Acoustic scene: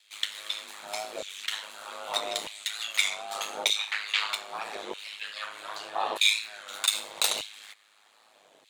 restaurant